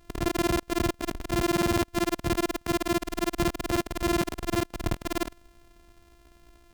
MS10-fluttr
MS10 random filter flutter, probably with the MS04